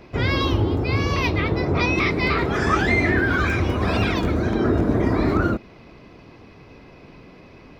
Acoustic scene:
residential area